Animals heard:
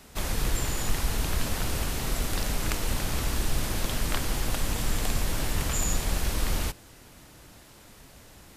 Brown Creeper